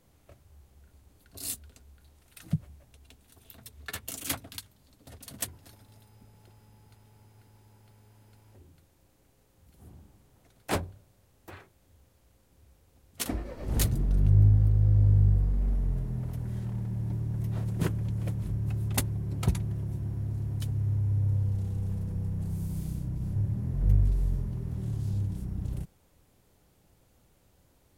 car start ignition
car being turned on, key, gear and acceleration
motor, vehicle